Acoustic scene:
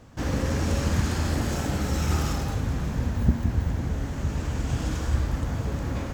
street